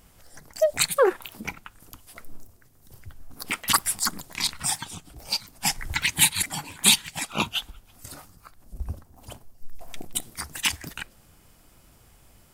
Two puppies playing, recorded close with a Tascam DR-40
yelp, whimper, puppy